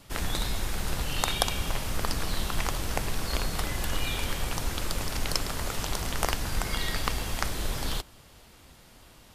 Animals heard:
Blue-headed Vireo, Ovenbird, Wood Thrush